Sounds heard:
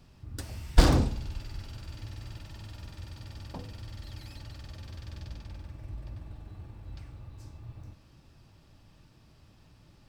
train, rail transport, vehicle